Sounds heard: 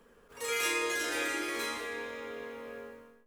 harp, musical instrument, music